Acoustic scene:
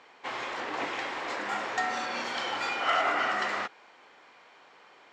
restaurant